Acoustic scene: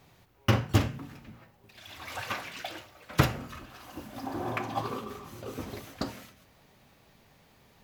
kitchen